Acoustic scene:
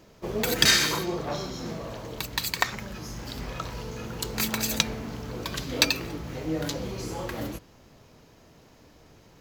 restaurant